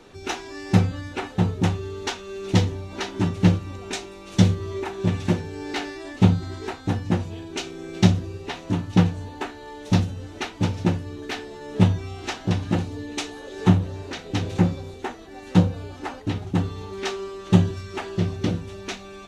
BR 038 VN ethnic
North Vietnamese ethnic music.
Villagers perform north Vietnamese ethnic music, songs and dances.
Recorded in September 2008, with a Boss Micro BR.
ambience, dance, drums, ethnic, Field-recording, gong, instruments, music, North-Vietnam, people, Vietnam, village, voice